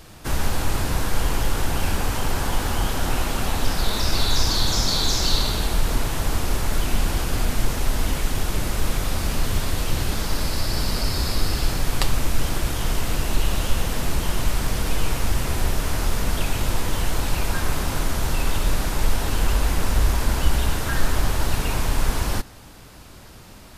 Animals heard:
American Crow, Ovenbird, Pine Warbler, Red-eyed Vireo, Scarlet Tanager